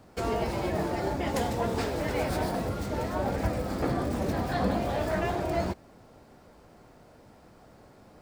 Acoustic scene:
crowded indoor